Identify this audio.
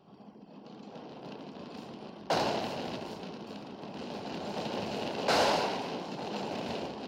shaking metal sheet
metal sheet studio recording
metal-sheet, recording, percussion